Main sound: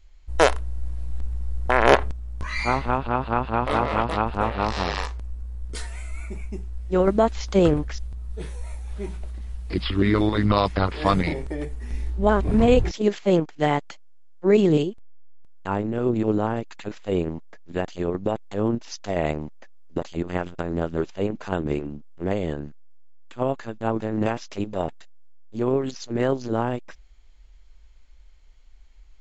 speech